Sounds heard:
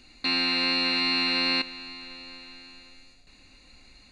keyboard (musical), musical instrument, music